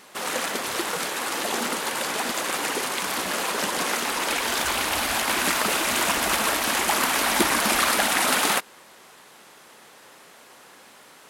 Water Stream Kremikovtsy
field-recording, stream, water